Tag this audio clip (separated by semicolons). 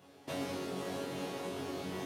3d; beach; waves; headphones; field-recording; relaxing; sea; binaural; binaural-nature-recording; binaural-imaging; dummy-head